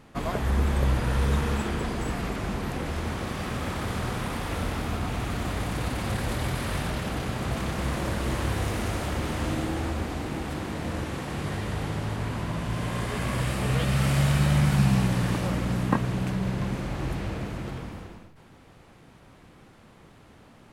Street City Traffic Voices Busy London
Busy, City, London, Street, Traffic, Voices